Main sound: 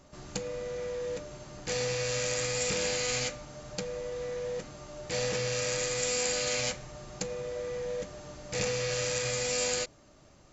slide rail